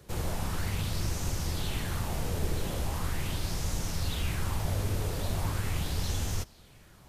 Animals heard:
Red-eyed Vireo